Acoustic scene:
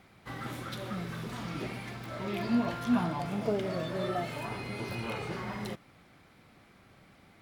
crowded indoor